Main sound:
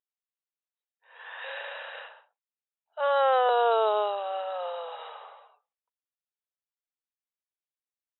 sigh